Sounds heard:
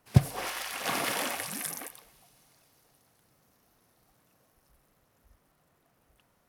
water, splash and splatter, liquid